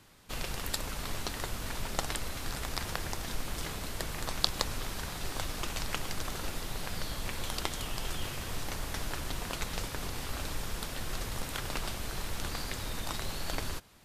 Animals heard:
Eastern Wood pewee, Veery